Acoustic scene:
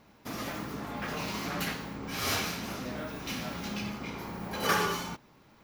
cafe